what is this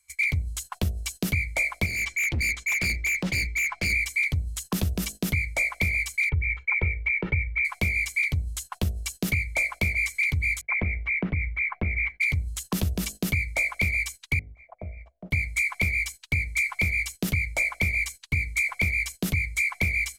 Cop whistle being tweeted at a Disco (with and without music)
In dance clubs remembered people would tweet this rhythm against disco music and clap. Built this in soundtrack pro with a whistle sample so electronic sounding and tempo not perfect (haven't learned how to nudge precisely) but fine for scratch. I put it against dance beat loop for first half then drop music out for second half.